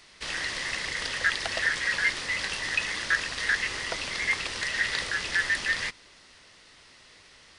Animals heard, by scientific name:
Boana bischoffi